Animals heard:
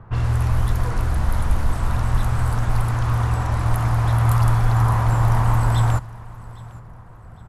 Golden-crowned Kinglet, Red-winged Blackbird, Song Sparrow